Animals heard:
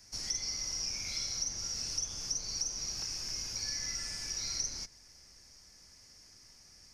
Hauxwell's Thrush, White-throated Toucan